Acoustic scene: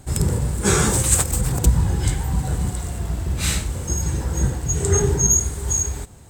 subway